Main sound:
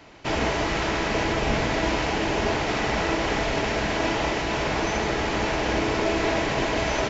fan